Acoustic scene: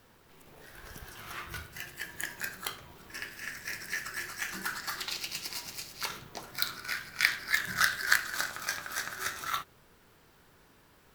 restroom